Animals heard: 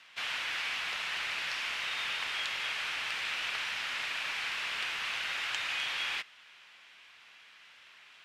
Black-capped Chickadee